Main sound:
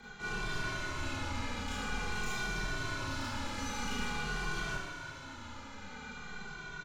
pump